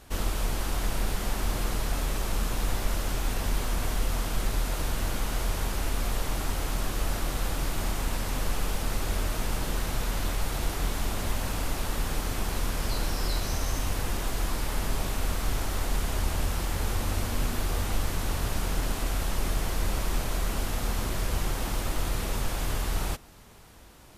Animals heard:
Black-throated Blue Warbler